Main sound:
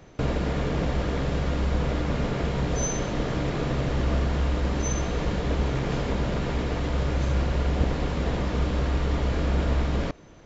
fan